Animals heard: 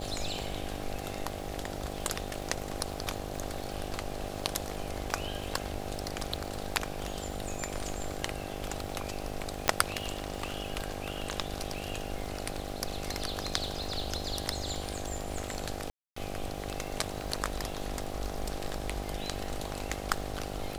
American Robin, Blackburnian Warbler, Great Crested Flycatcher, Ovenbird, Red-eyed Vireo